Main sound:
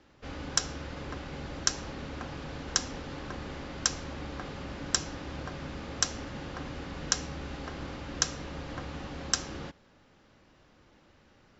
valve